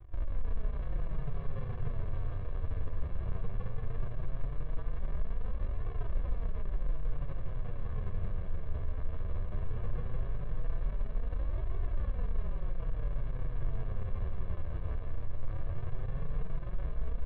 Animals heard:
Black-throated Green Warbler, Ovenbird, Red-eyed Vireo